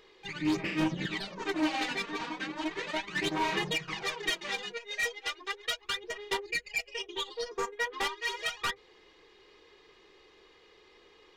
Entertainment onboard space cruiser 'Enterprice'. A klingon plays the mouth harmonica called grfffpf on klingon.
aliens, harmonica, mouth, sci-fi, space, starship